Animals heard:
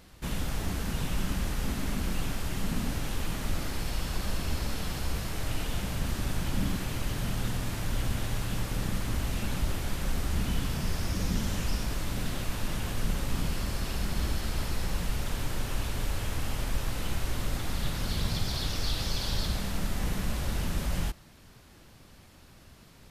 Northern Parula, Ovenbird, Pine Warbler, Red-eyed Vireo